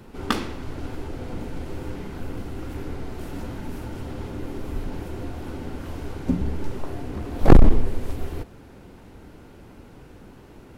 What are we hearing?
industrial agitator recording
An industrial size agitator recorded in a large machinery room. Some footsteps and dragging sounds can also be heard. Recorded on tascam dr-05
agitator, field-recording, industrial